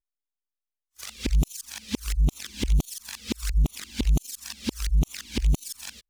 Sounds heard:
drum kit, percussion, musical instrument, music